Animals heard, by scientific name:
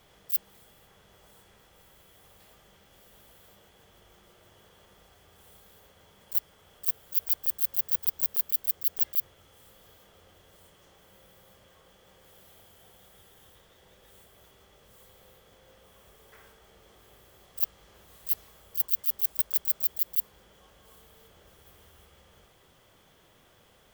Tessellana tessellata